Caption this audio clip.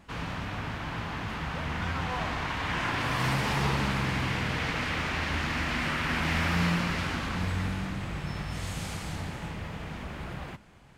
Evening recording at 'The Hub' in the suburb of Newtown, Sydney, Australia. Recorded in stereo with a Blue Microphones Mikey, using the FiRe app on an iPhone 3G.